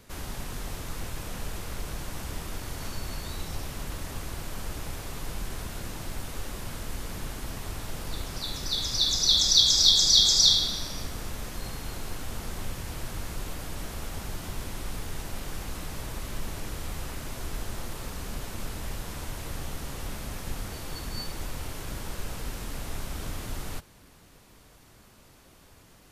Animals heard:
Black-throated Green Warbler, Ovenbird